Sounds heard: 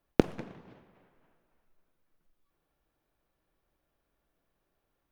fireworks, explosion